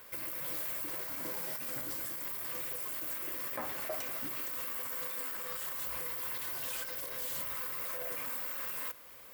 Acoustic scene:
restroom